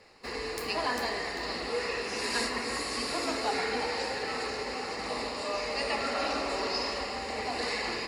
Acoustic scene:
subway station